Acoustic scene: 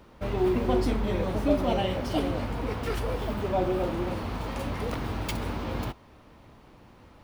park